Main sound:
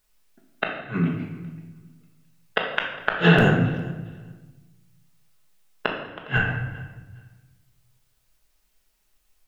throat clearing